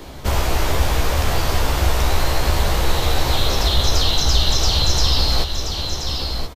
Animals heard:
Black-throated Blue Warbler, Eastern Wood pewee, Ovenbird